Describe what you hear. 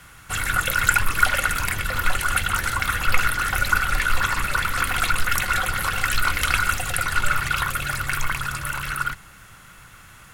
Chiemsee Fraueninsel Frühling Regenrinne
Recorded on Chiemsee's Fraueninsel during a rainy day in spring.
Recording Device: Zoom H4 1st generation w/MD421 emulation.
Editing and normalizing to -3dB using audacity 2.1